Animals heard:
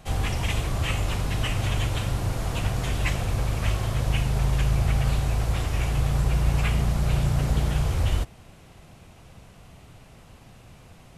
Common Grackle